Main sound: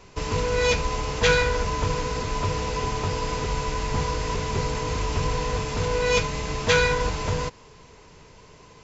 slide rail